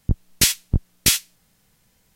March Drum Loop extracted from the Yamaha PS-20 Keyboard. If I'm not mistaken, all drum loops are analog on this machine
Analog-Drum-Loop, Yamaha